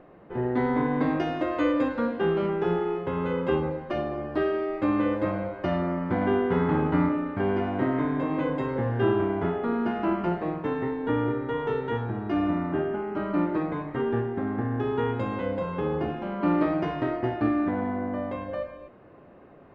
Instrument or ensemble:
solo piano